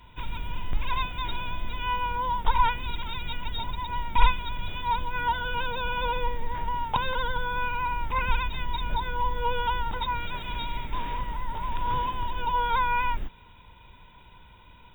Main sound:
mosquito